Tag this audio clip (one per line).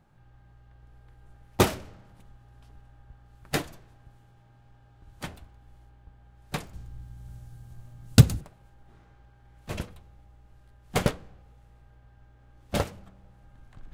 hit
plastic